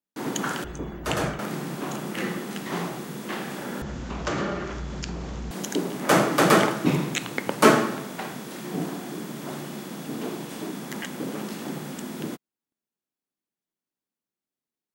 Wooden creak
Suspense, Orchestral, Thriller
Suspense, Thriller